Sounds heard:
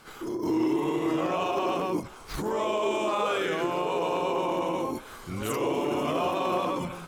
singing, musical instrument, human voice, music